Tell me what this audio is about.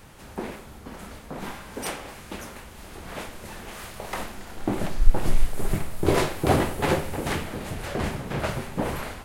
Wood stairs - UCL Main Library
Field recording of people walking up and down the wood stairs in the Main Library. Recorded 4 December, 2012 in stereo on Zoom H4N with windscreen.
academia, bus, bustle, feet, field-recording, Gower-Street, London, noise, traffic, UCL, University-College-London